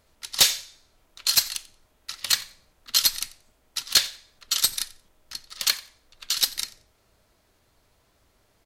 Shotgun Action Cycling
A Remington 1100 cycling without any shells. Recorded and edited with Audacity.
cock, gun, load, reload, rifle, shotgun